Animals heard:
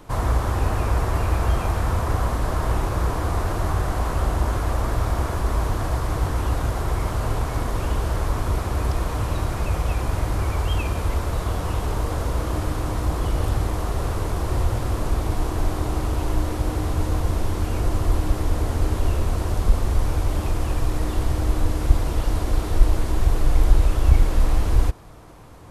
Baltimore Oriole